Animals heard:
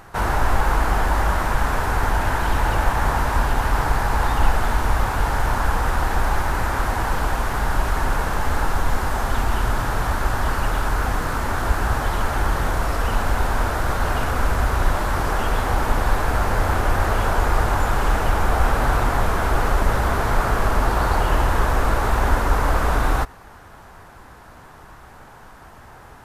Red-eyed Vireo